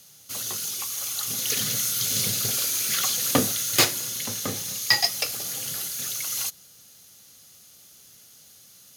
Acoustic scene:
kitchen